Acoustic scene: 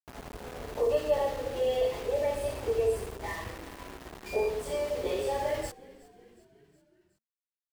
elevator